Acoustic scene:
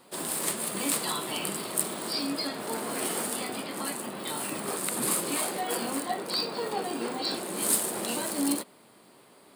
bus